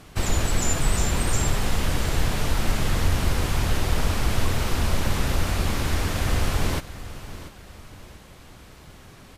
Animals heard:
Blackburnian Warbler